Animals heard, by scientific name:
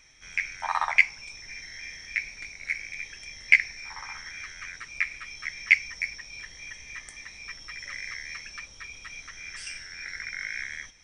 Dendropsophus minutus, Phyllomedusa sauvagii, Pithecopus azureus